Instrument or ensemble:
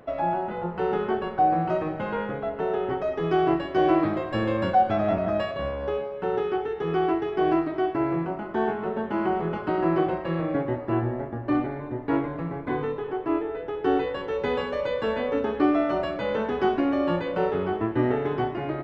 solo piano